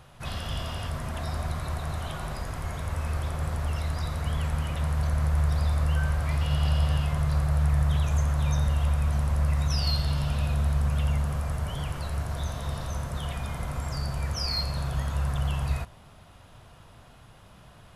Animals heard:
Gray Catbird, Red-winged Blackbird